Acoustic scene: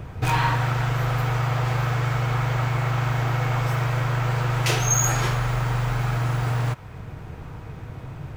elevator